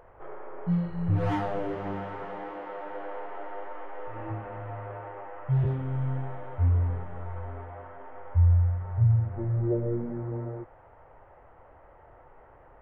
ambient 0001 1-Audio-Bunt 3
DNB, NoizDumpster, VST, ambient, bunt, digital, drill, electronic, lesson, lo-fi, loop, noise, space, square-wave, synth-percussion, synthesized, tracker